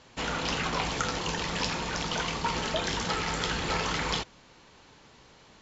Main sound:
pump